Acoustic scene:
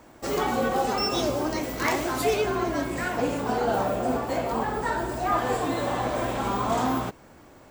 cafe